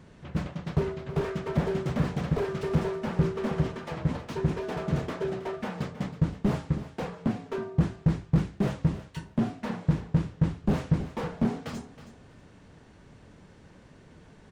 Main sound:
drums